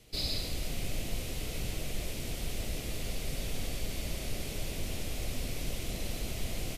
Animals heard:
Pine Warbler